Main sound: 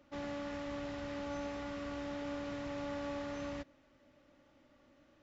fan